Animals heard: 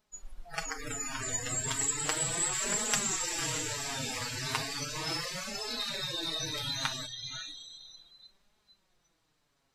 Golden-crowned Kinglet, Winter Wren